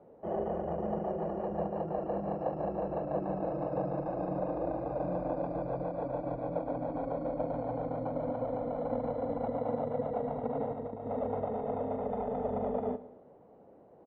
Dark Shepard Tone 1
Descending Shepard tone created on Renoise DAW with the help of "mda Shepard" and few other modifications were applied. The sound was inspired by Hans Zimmer's Shepard Tone from the new Blade Runner 2049 track called "Furnace". I hope You use it well...